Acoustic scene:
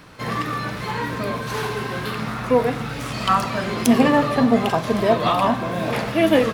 crowded indoor